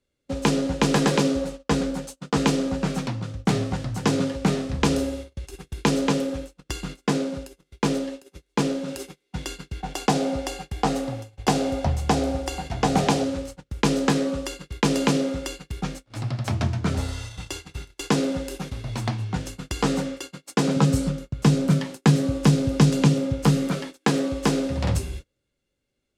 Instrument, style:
drum kit, latin